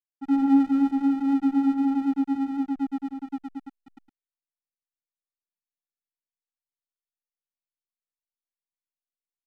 conch scary 01
alpenhorn, clarion, conch, conch-shell, horn, mountain, pyrenees, swiss